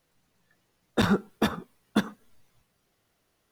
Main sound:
cough